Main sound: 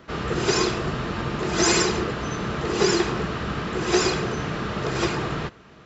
slide rail